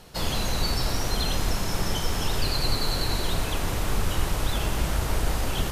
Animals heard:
Red-eyed Vireo, Winter Wren